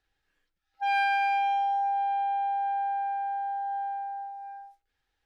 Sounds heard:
wind instrument and woodwind instrument, musical instrument, music